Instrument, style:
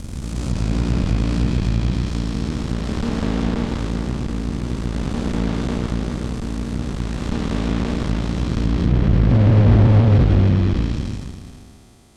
drum kit, rock